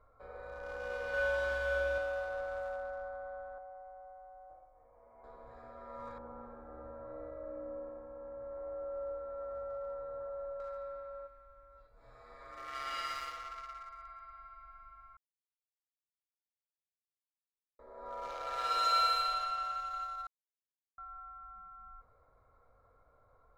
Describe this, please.
Sweep-Cymbal
Sounds of a bowed Crash-Cymbal.